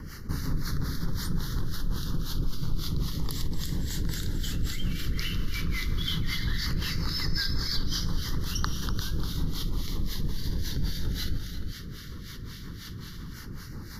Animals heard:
Black-and-white Warbler, Black-throated Green Warbler, Eastern Wood pewee, Ovenbird, Red-breasted Nuthatch, Rose-breasted Grosbeak